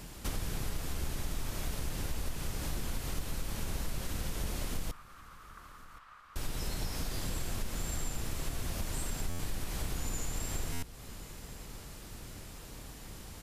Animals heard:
Cedar Waxwing, Yellow-rumped Warbler